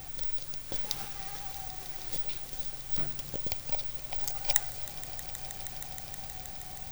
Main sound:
mosquito